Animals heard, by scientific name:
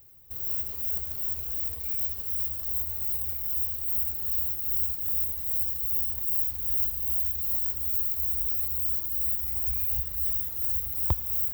Tettigettula pygmea